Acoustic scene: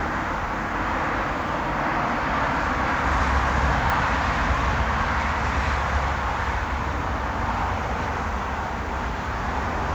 street